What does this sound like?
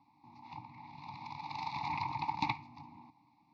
Turning many pages
Turning all the pages of a book in a few seconds.
all, book, every, page, pages, turn